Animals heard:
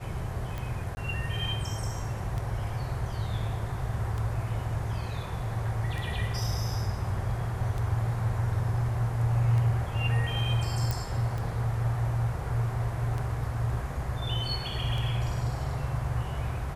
American Robin, Red-winged Blackbird, Wood Thrush